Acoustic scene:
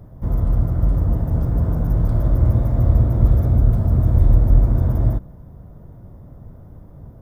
car